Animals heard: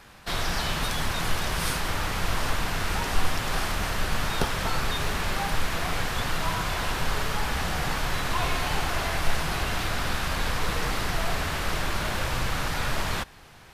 Hermit Thrush, Ovenbird